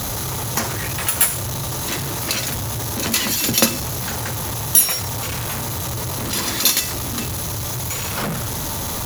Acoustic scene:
kitchen